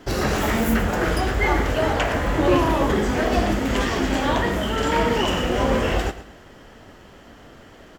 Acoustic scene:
crowded indoor